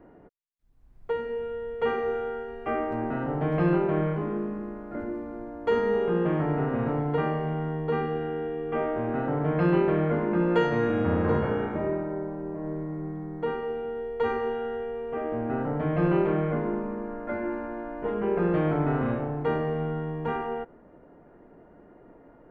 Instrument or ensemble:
solo piano